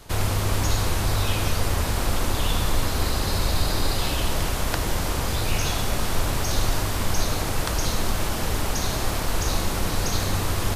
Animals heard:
Least Flycatcher, Pine Warbler, Red-eyed Vireo